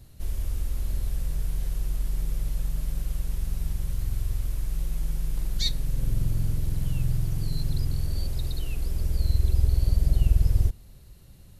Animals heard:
Eurasian Skylark, Hawaii Amakihi